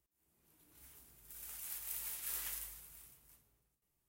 foley for my final assignment, a bush moving
foliage, bush, leaf, foley